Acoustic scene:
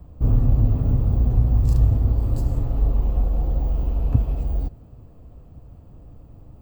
car